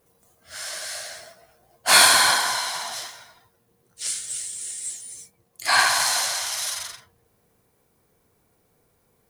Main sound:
sigh